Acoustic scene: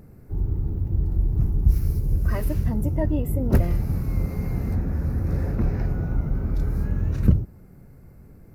car